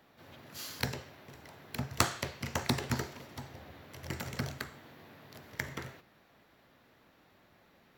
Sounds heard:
keyboard typing